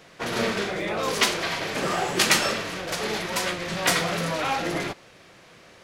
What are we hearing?
Sound recorded during the main festivities of Sant Andreu district in Barcelona. A room full of seniors, male, playing domino, at the Swimming club of the district. Recorded with Zoom H2.